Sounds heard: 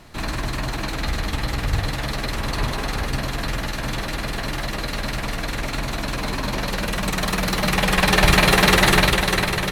engine